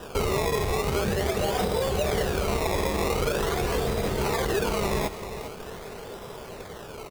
From summer 2008 trip around Europe, recorded with my Creative mp3 player.Subway ride and announcement in Munich, Germany